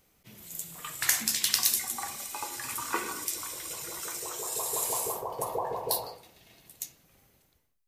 water-and-blowholes
Another hotel's bathroom recording. Flow of water and blowholes.